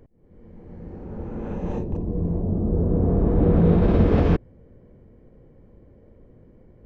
Passing trough black light
How would it sound like to pass trough black light?